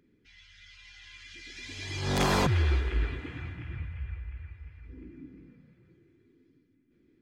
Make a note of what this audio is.
Trailer hit 9
Industrial Sounds M/S Recording --> The recorded audio is processed in logic by using different FX like (reverse/reverb/delay/all kinds of phasing stuff)
Enjoy!
cinema, effect, garage, woosh, hits, fx, effects, film, sound, boom, design